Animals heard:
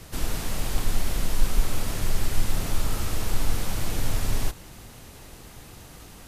American Crow